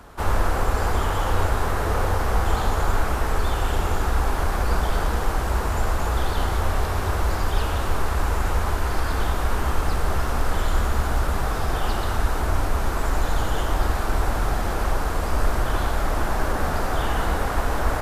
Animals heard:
Black-capped Chickadee, Red-eyed Vireo